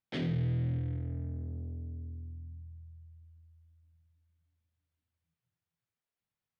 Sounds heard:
guitar, plucked string instrument, musical instrument, music